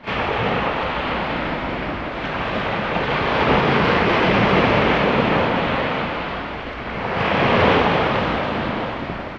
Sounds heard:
waves and surf, ocean, water